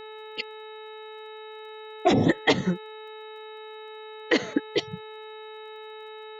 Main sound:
cough